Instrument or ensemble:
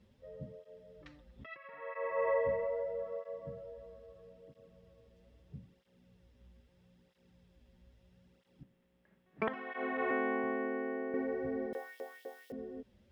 electric guitar